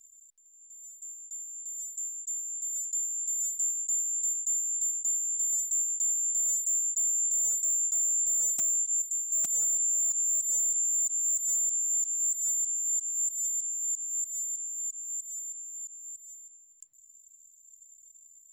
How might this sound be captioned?
Extreme frequency for testing your ears and tweeters
ear, high, test, tones